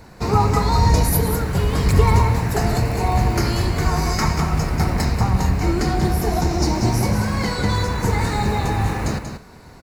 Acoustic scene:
street